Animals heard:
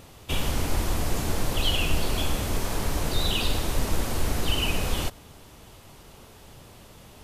Red-eyed Vireo